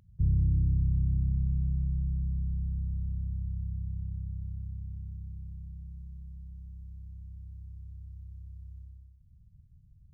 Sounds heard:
bass guitar, guitar, plucked string instrument, musical instrument, music